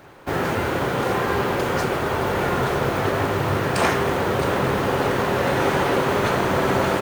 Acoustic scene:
residential area